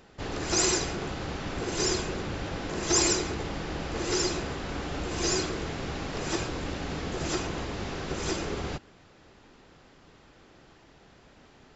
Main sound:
slide rail